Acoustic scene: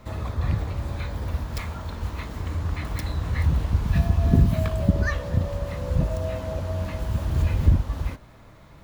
residential area